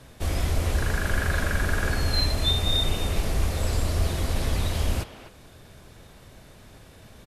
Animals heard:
Black-capped Chickadee, unidentified bird